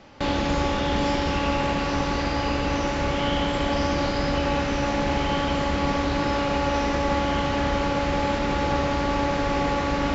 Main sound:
fan